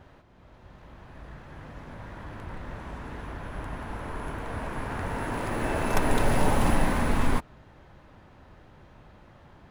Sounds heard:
car passing by, car, motor vehicle (road), vehicle